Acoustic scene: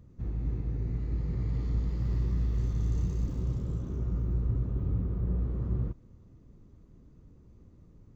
car